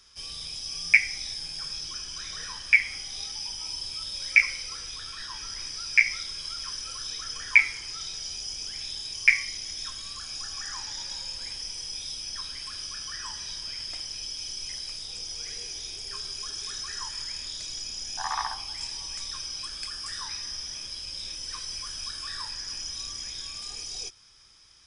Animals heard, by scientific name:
Leptodactylus fuscus, Phyllomedusa sauvagii, Pithecopus azureus